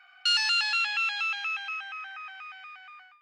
sonokids-omni 06
part of pack of 27 (funny) sounds, shorter than 3 seconds.
abstract, analog, analogue, beep, bleep, cartoon, comedy, electro, electronic, falling, filter, fun, funny, fx, game, happy-new-ears, lol, moog, ridicule, sonokids-omni, sound-effect, soundesign, space, spaceship, synth, synthesizer, toy